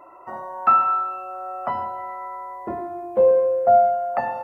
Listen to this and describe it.
Piano loops 005 octave up long loop 120 bpm
samples, simple